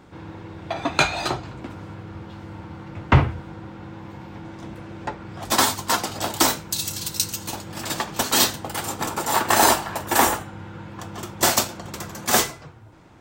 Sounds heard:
cutlery dishes, microwave, wardrobe drawer open close